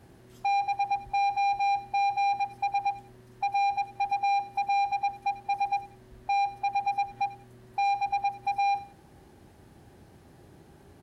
Morse code from morse code generator. It says 'Paul is awesome Mike is a dope etc...' Zoom h1